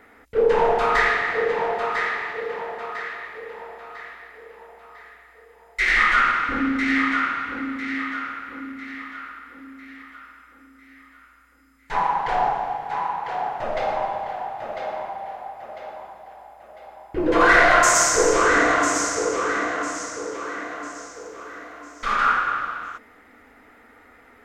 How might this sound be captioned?
I invented a sound on a Yamaha DX-7 synth and then added echo in Garageband. Used for a book on tape.
creepy, echo, noise, synthesiser